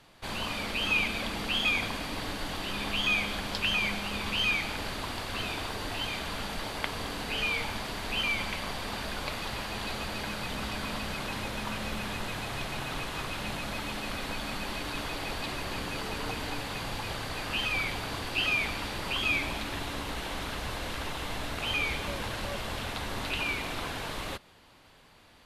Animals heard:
Brown Jay